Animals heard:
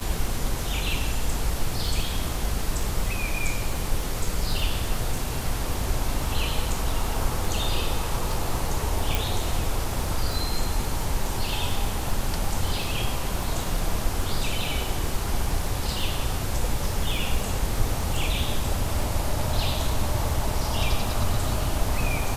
Broad-winged Hawk, Red-eyed Vireo, Unknown, Unknown Mammal